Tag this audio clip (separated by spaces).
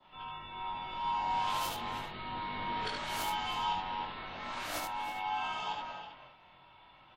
science-fiction special time transition travel